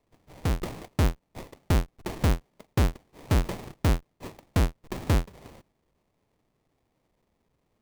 Drum Loop incorporating a Polaroid sample and a kick. 84BPM